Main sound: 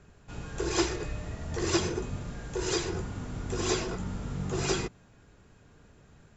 slide rail